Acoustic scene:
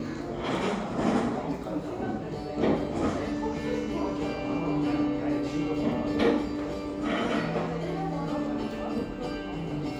cafe